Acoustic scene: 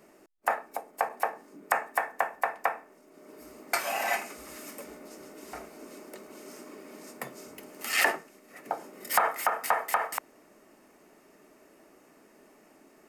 kitchen